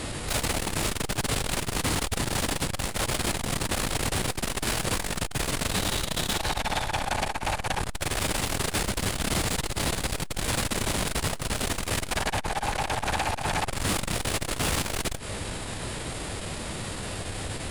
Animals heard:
Hermit Warbler